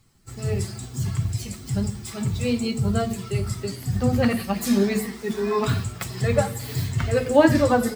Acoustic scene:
cafe